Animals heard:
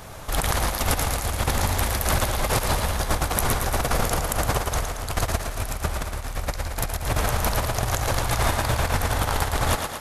White-breasted Nuthatch